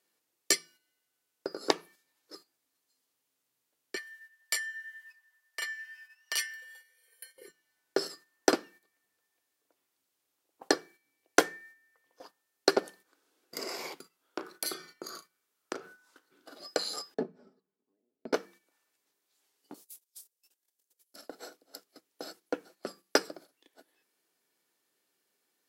Indoor Wine Glass Clink Various
Various wine glass clinking and noises.
clink, effect, foley, glass, indoor, kitchen, sfx, sound, sounddesign, utensils, wine